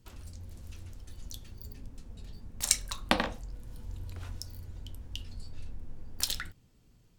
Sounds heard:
water, splash and splatter, liquid